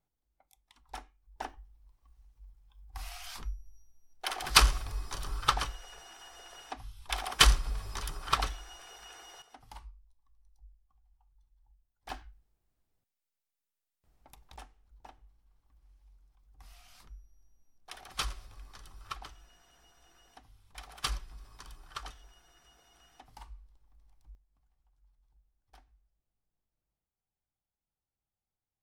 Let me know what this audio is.
Epson Printer Stylus D68 no ink cartridge - multiple takes
Old Epson printer has this ink-check procedure if one of cartridges is missing. The head goes back and forth while integrated circuits inside are testing cartridge response. I couldn't let this one go.
office, print, epson, fax, printer, ink, machinery, no-cartridge, printing, cartridge